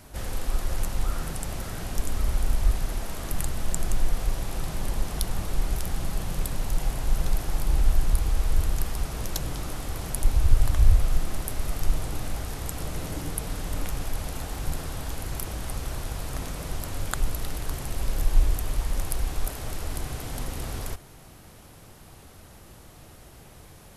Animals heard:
American Crow